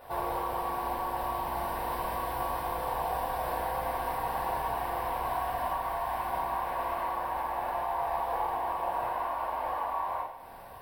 SC Agnews 01 power pylon
Contact mic recording of a power pylon (marked PLM NAJ 1) on Lafayette Street in Santa Clara, California, in the Agnews district by the old sanitarium. Recorded July 29, 2012 using a Sony PCM-D50 recorder with a wired Schertler DYN-E-SET contact mic. Traffic noise, resonance.